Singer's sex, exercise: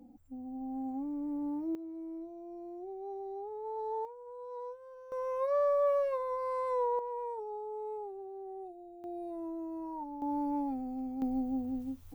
male, scales